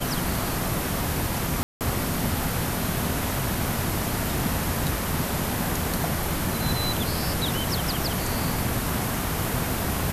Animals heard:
White-crowned Sparrow